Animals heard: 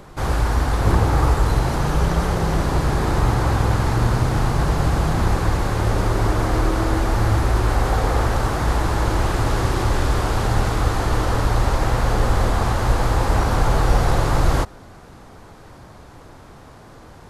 Song Sparrow